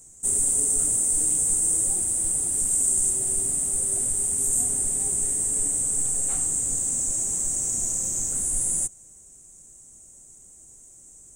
Japanese Cicadas, recorded near Fushimi Inari, Kyoto, Japan. A distant railroad crossing can also be perceived.
Recorded with a Zoom H1.